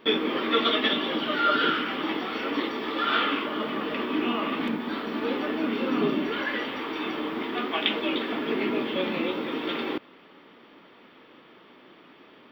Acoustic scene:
park